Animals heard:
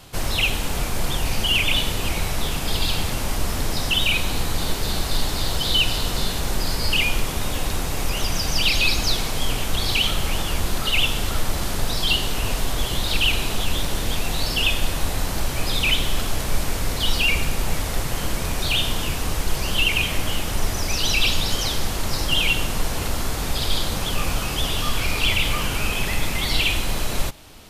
American Crow, Chestnut-sided Warbler, Eastern Wood pewee, Ovenbird, Red-eyed Vireo, Rose-breasted Grosbeak, Scarlet Tanager